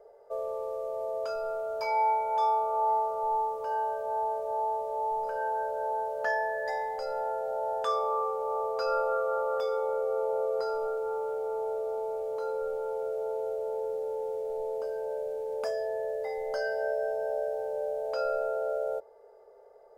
My first set of wind chimes - recorded with Zoom H4n. No processing, but the last 10 seconds is pure line noise in case you want to do noise reduction.
wind-chime, windchime, wind-chimes, windchimes